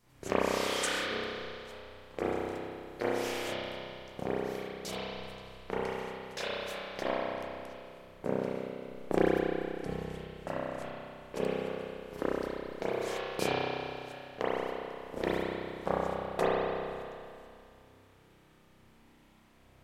lino 12b squeakysportshoes shuffle threshold
Shuffling on linoleum: squeaky sport shoes. Recorded with a ZOOM H2 in a basement of a house, normalized with Audacity.
footstep, footsteps, walking